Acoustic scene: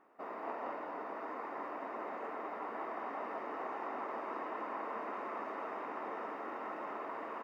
street